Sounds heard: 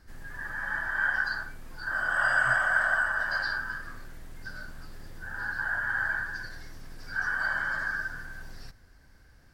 breathing, respiratory sounds